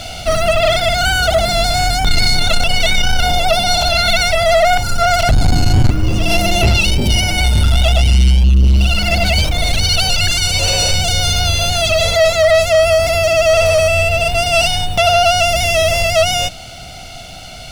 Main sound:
mosquito